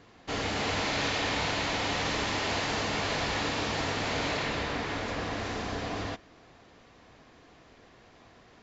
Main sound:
fan